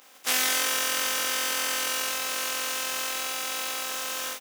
Alto Sax C4
The C4 note played on an alto sax
alto-sax, jazz, instrument, sampled-instruments, woodwind, sax, music, saxophone